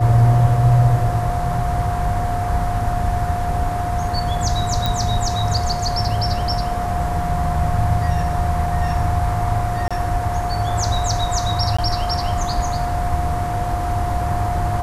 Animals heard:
American Goldfinch, Blue Jay